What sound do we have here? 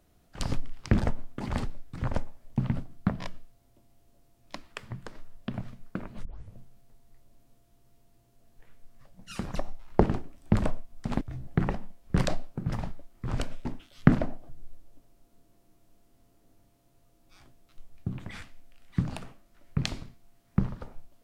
foosteps sneakers
Walking around my apartment in a pair of New Balance trail running shoes with a rubber sole. There are a couple different stops and speeds. Recorded with Rode NTG-2 mic into Zoom H4 and edited with Spark XL.
feet, floor, foley, hardwood, shoes, steps, walk